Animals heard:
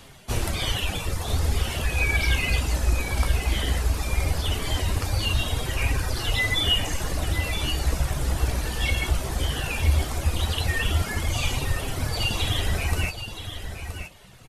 Red-eyed Vireo, Wood Thrush, unidentified bird